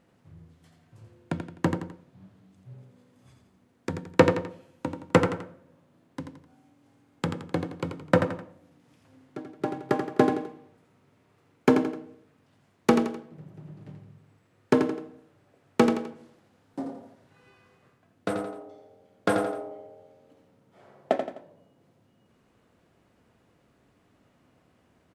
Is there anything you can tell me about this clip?
Playing various Asian drums in a Tokyo drum museum. Recorded on a Zoom H4 in June 2008. Light eq and compression added in Ableton Live. Some single hits and rhythms.